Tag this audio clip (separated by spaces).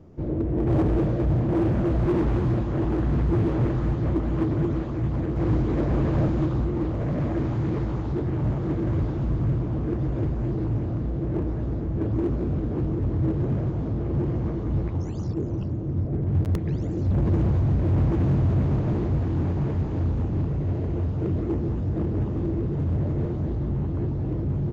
experimental generative sci-fi electronic processed ambience alien soundscape